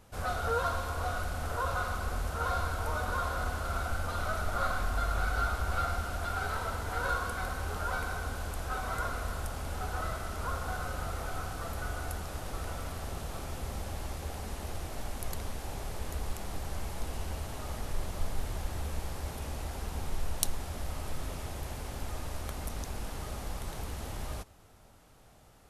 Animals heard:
Canada Goose